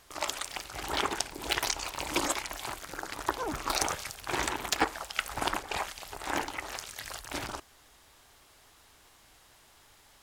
Pumpmkin Guts 7
Pumpkin Guts Squish
guts, pumpkin, squish